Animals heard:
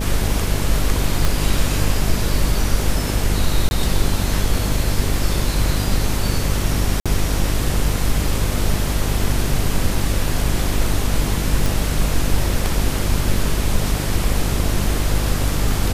Winter Wren